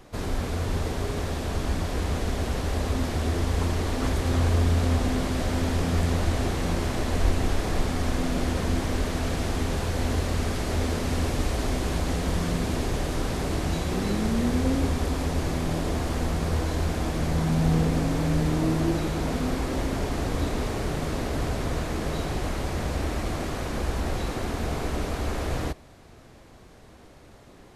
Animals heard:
American Robin